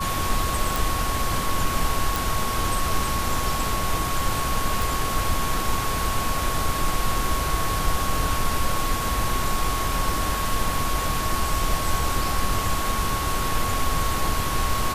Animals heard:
Golden-crowned Kinglet